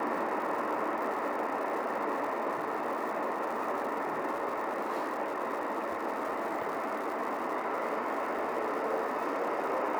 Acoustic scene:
street